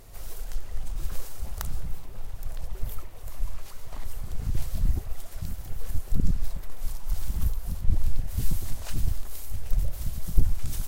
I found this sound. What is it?
Walking in morning grass in NY state. NTG-2, Tascam-DR60D